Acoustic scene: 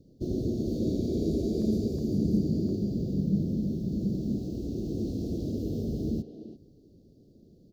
street